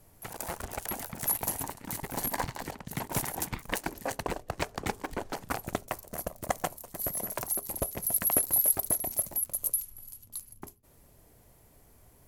dog chain on leather boots